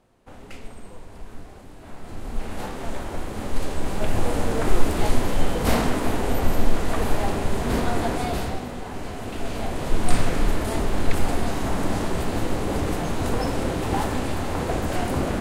Atmosphere in the trade center hall. Rustle of the staff cleaning the floor.
Recorded: 2012-11-08.
AB-stereo
atmosphere, cash, cash-desk, city, noise, shop, store, supermarket, town, trade